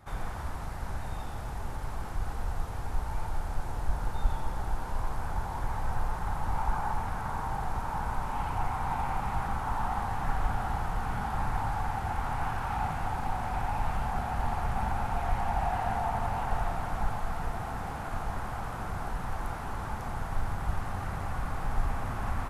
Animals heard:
Blue Jay